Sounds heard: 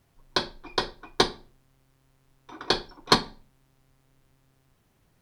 knock, door, domestic sounds and home sounds